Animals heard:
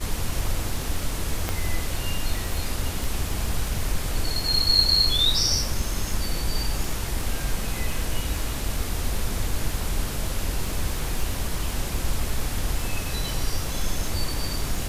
Black-throated Green Warbler, Hermit Thrush